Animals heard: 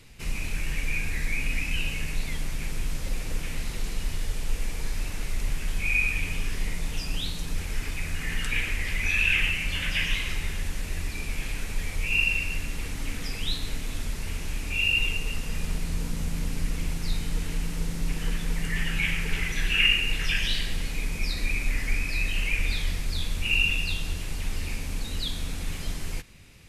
Apapane, Iiwi, Omao, Red-billed Leiothrix